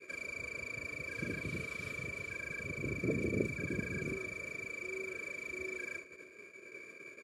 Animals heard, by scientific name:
Oecanthus californicus